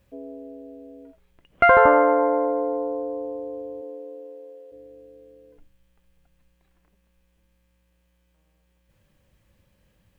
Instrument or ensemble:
electric guitar